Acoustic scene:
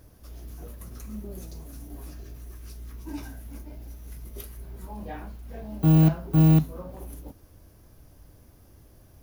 kitchen